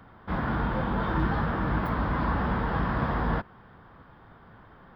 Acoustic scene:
street